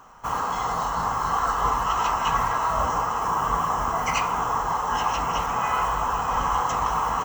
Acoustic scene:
park